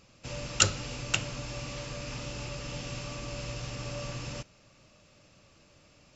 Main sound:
valve